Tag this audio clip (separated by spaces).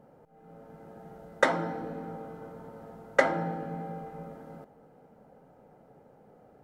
metal sustain